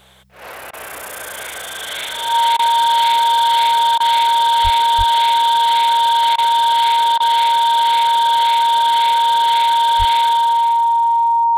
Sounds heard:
insect, wild animals, animal